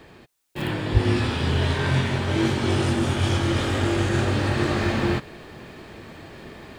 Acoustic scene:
residential area